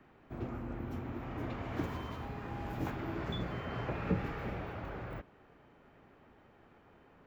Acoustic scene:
bus